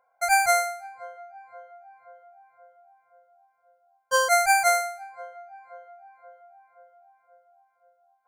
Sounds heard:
ringtone, telephone, alarm